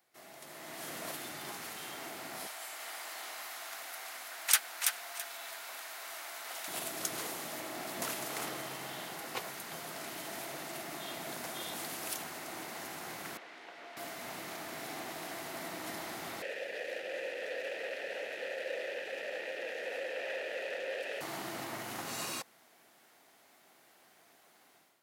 Car interior traffic 1
Sounds recorded from roads of Mumbai.